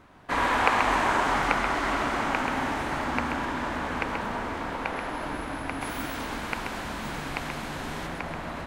Berlin, Friedrichstraße Kochstraße crossroad amb XY
recording made in sunny day of February at Berlin, Friedrichstraße & Kochstraße crossroad near the traffic light - cars, people, clicks of the traffic light
made with Roland R-26 XY mics
ambience, Berlin, cars, city, field-recording, noise, people, soundscape, street, traffic